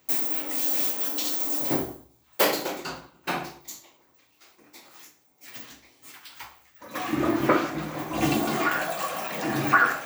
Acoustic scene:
restroom